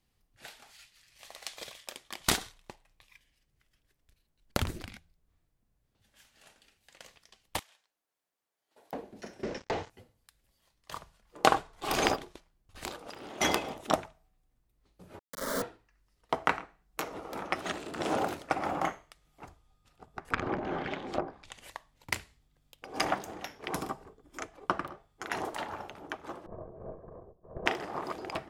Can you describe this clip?
Organising my food cupboard. Placing jars and food packets on the kitchen counter